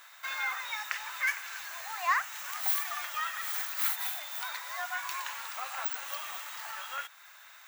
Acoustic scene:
residential area